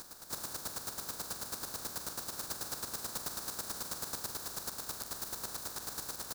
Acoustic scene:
street